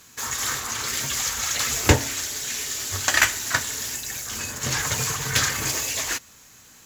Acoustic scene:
kitchen